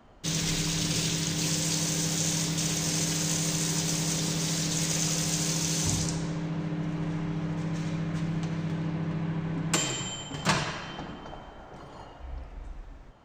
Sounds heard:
microwave, running water